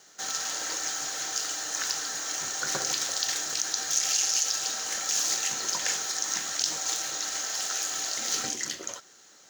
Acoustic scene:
restroom